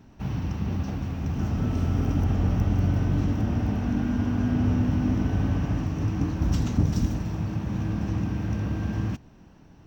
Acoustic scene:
bus